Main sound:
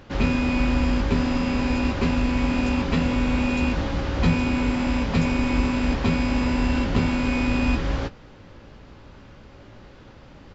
slide rail